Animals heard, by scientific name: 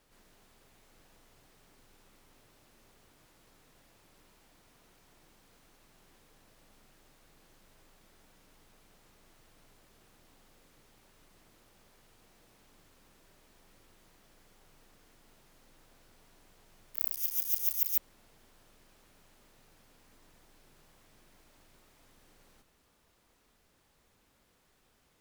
Parnassiana gionica